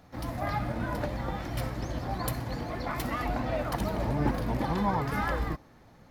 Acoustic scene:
park